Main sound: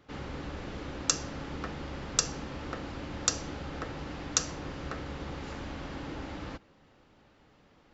valve